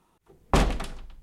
DOOR CLOSING - 2
Son de fermeture de porte. Son enregistré avec un ZOOM H4N Pro.
Sound of door closing. Sound recorded with a ZOOM H4N Pro.